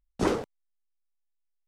Transition Swoosh
swish, swoosh, transition, whoosh, sfx, effect, powerpoint